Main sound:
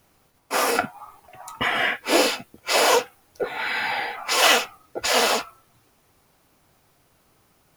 sniff